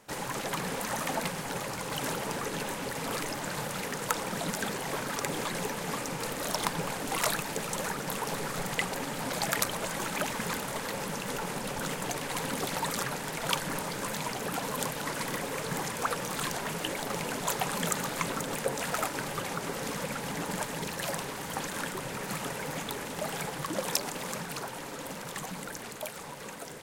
This is a recordings of the water running in a little creek at Wollemi National Park, NSW, Australia. It is a 2 minute sample. Hope you enjoy this one. Fa:z